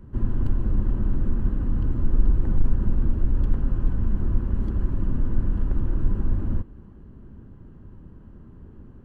UFO encounter, Fake or real
A UFO encounter. The trick is though, you have to decide if it is true or false.
screech, human